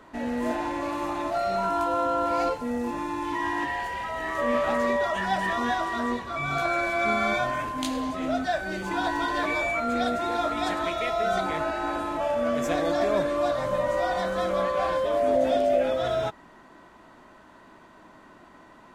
scary clown music
effects, sounds, tone